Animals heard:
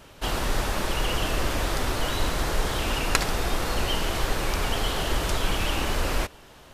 Red-eyed Vireo